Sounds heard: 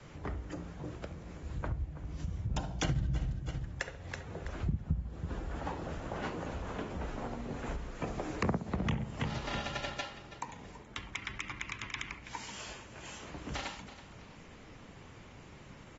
door open close, footsteps, keyboard typing, light switch